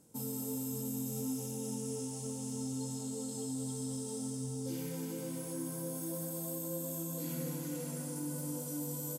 Live - Space Pad 02
Live Krystal Cosmic Pads
Cosmic, Pads